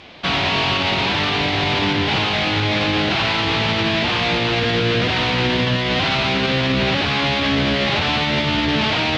12 first electric guitar power chords
From E to E. Note-5th-8th (Power chord)
Guitar, Electric